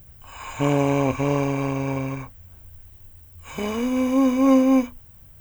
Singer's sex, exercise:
male, long tones